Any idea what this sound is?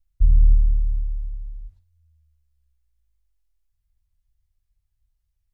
kik4a-dry
drum, experimental, hits, idm, kit, noise, samples, sounds, techno